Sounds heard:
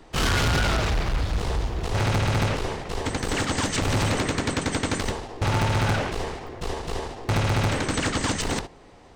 gunshot and gunfire, explosion